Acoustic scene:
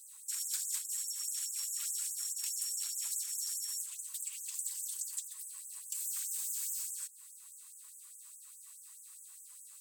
kitchen